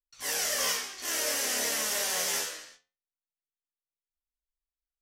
pneumatic drill, with flanger